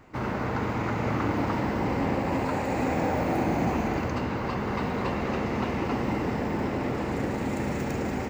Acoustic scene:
street